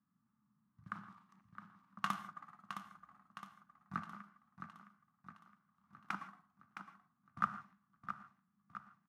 Cigarette Box, Lighter, pickup drop, glass
A set of cigarette box and a lighter that I pickup up and drop down from a glass surface.
Lighter, Up, Drop, Cigarette, Box, Pick